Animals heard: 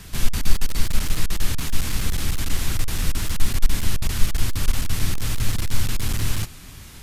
Black-throated Green Warbler